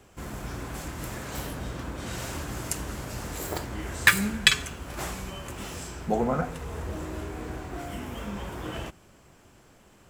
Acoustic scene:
restaurant